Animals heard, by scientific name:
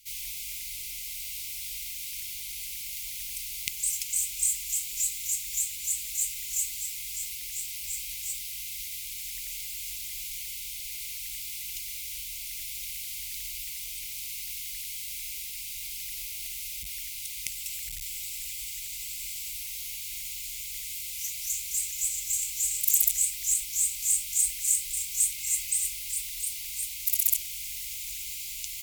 Pachytrachis gracilis